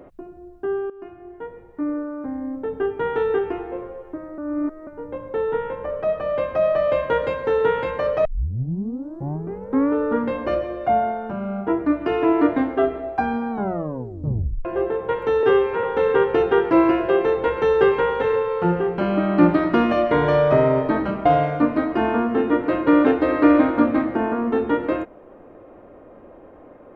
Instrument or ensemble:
solo piano